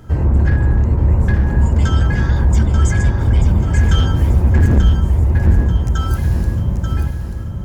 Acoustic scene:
car